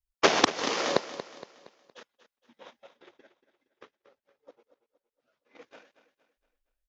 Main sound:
cough